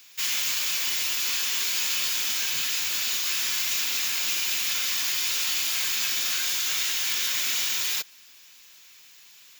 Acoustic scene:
restroom